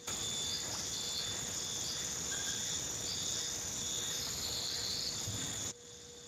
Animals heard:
unidentified bird